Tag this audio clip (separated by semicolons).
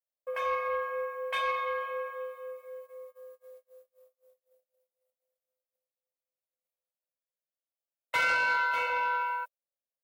church; bells